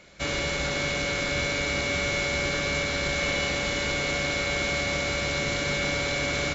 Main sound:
pump